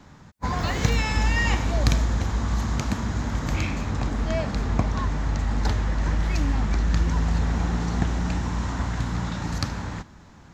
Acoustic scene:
residential area